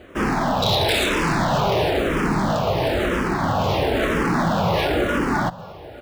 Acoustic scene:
crowded indoor